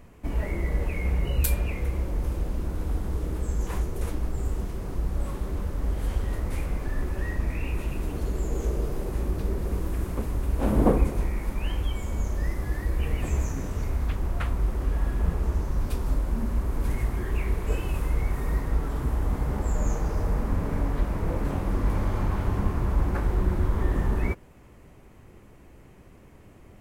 A summer day on my balcony with my neighbor singing some tunes in the background. Recorded in Munich 2013 using Roland R-05